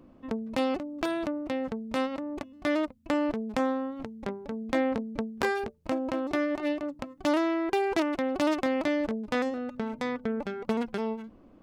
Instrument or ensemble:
acoustic guitar